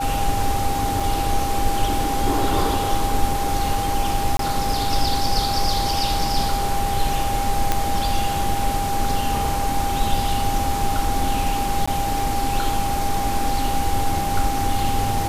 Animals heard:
Ovenbird, Red-eyed Vireo